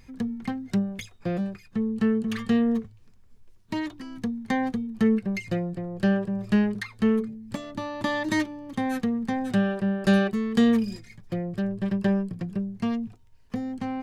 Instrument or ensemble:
acoustic guitar